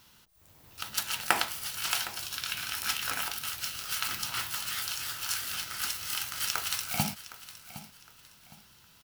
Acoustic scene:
restroom